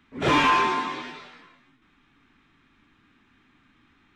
BB Hit2 70x slower
A processed BB hitting a whip cream can. Part of my new '101 Sound FX Collection'
gun, tink, bb-gun, pow, bb, slowed, dink, proccesed, bang, hit, shot